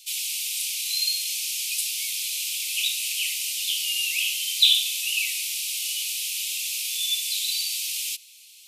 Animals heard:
Black-headed Grosbeak, Hermit Thrush